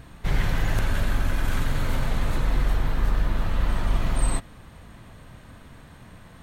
Traffic, Small Town
Sound of a intersection midday, traffic noises
ambience, city, field-recording, small-town, street, traffic